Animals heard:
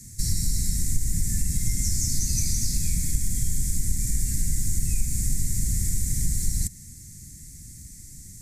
Chestnut-sided Warbler, Pine Warbler, Tufted Titmouse, Wood Thrush